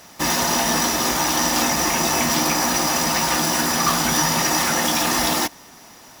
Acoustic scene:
restroom